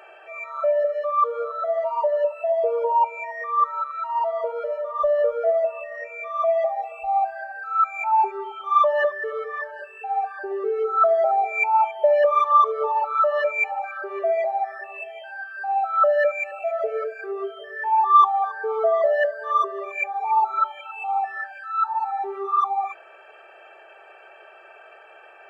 A longish synth Arp for anyone to use, pitch shift or mangle if you will, done using a vst called "Easy Jupit8r" and waves abbey road tape simulator